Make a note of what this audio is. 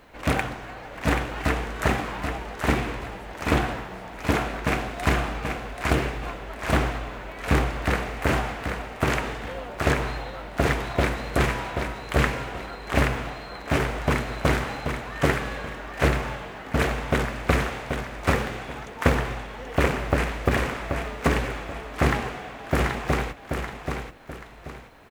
11 setembre 2021 in inde independencia amb bombo de fons
independencia, setembre, de, inde, 11, fons, street, barcelona, bombo, 2021, amb